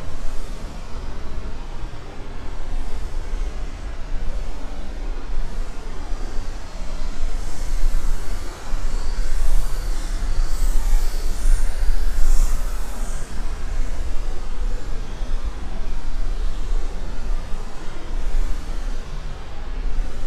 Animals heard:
Black-throated Blue Warbler, Ovenbird